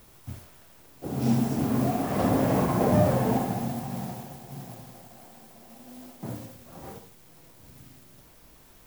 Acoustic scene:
elevator